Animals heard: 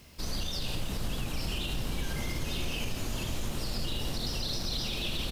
Blackburnian Warbler, Chestnut-sided Warbler, Mourning Warbler, Red-eyed Vireo, Wood Thrush